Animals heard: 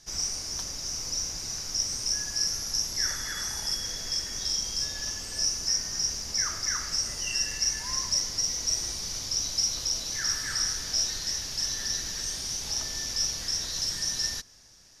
Amazonian Grosbeak, Bartlett's Tinamou, Black-faced Antthrush, Lemon-throated Barbet, Solitary Black Cacique, unidentified bird